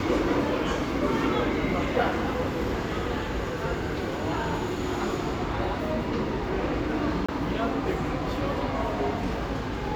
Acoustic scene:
subway station